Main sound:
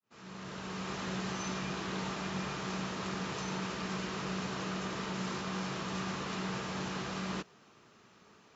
pump